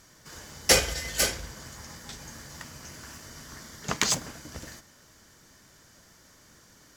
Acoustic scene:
kitchen